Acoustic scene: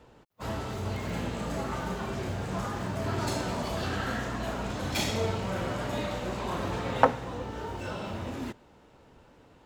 cafe